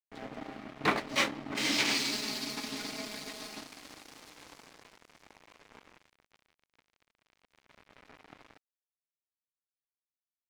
Urinal spacecapsule
A peculiar futuristic urinal "space pod" in a park in Oslo. The dim lights turn on just after the automatic doors isolate you from the outside, and you are greeted with a small room with sprinklers on the wall to urinate on. After a few moments the pod decides you're done and turns on the faucet; first with soapy water then clean water, after which you get a moment of warm air from the hand dryer.
To open the doors you push a button which also turns off the lights, leaving you in the dark for a short moment until the doors let in enough light to see, and you step back out in the real world.
blower, field-recording, flushing, hand-wash, surreal, water